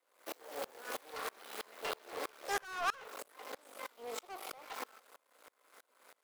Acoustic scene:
restaurant